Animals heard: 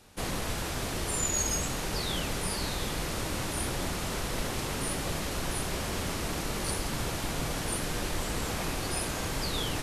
Rufous-collared Sparrow, unidentified bird